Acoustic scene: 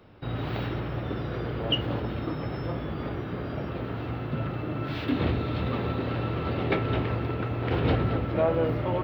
subway